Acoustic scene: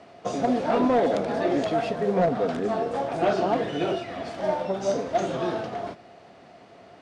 crowded indoor